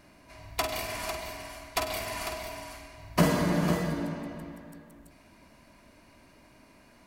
This is meant to represent "stopped time starting to move again". It's rough around the edges but with better timing and editing it can make wonders.
I unfortunately don't have the sources from back then.